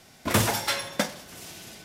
die single 3
die, industrial, machine, factory, field-recording, metal, processing